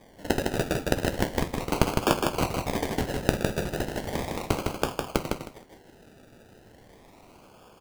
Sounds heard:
applause, clapping, human group actions, hands